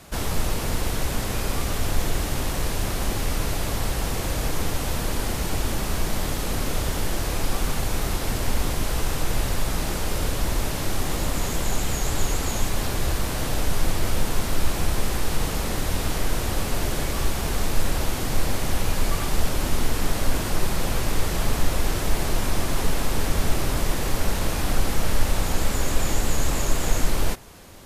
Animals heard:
Black-and-white Warbler